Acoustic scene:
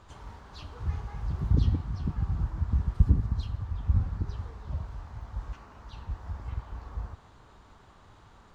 park